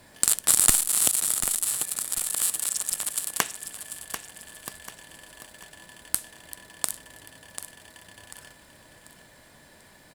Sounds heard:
frying (food), domestic sounds and home sounds